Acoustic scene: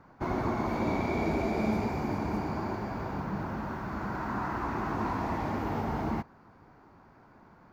street